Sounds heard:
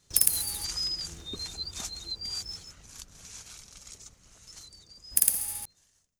chirp and tweet, bird vocalization and bird call and bird song, bird, wild animals, animal